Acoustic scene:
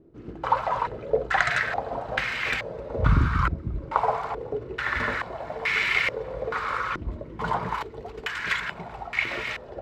kitchen